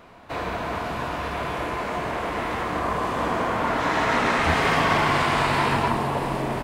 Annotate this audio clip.
Traffic noise outside shopping centre
Traffic noise of vehicles driving by outside shopping centre. Dalton Road, Epping VIC 3076. Australia. Recorded with Zoom H4n Pro. Enjoy.
Melbourne, Australia.
street, traffic, noise, driving, cars, field-recording, road, town, city